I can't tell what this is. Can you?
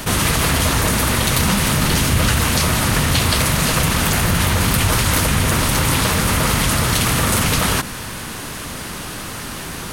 Thunderstorm Rain 1
Storm from my balcony.
storm, rain, thunderstorm, Thunder, lightning